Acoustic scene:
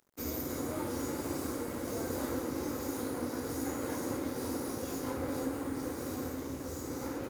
subway